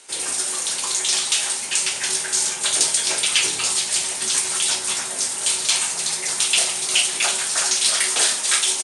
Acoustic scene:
restroom